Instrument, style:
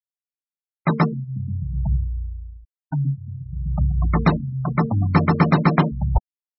drum kit, rock